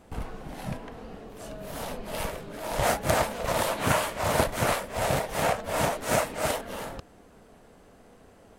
PIES PISANDO ROCAS-MONO-021
alguien esta pisando unas rocas rapidamente.